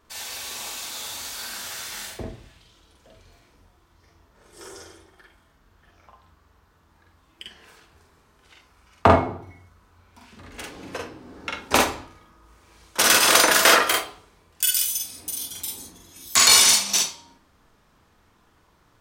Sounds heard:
cutlery dishes, running water, wardrobe drawer open close